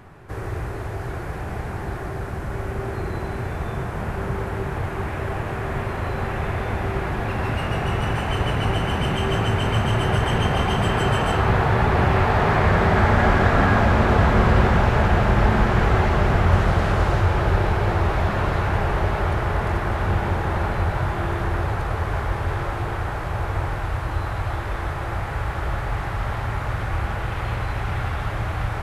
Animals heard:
Black-capped Chickadee, Northern Flicker